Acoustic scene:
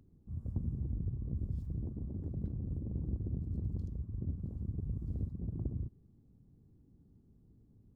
car